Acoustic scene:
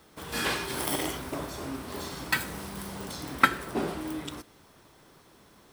restaurant